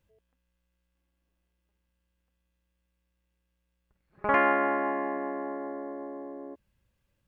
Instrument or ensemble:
electric guitar